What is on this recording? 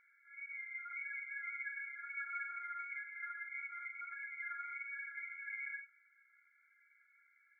This sound was meant to represent lots of blips on the screen. But it sounded too "sciency" so it was unused.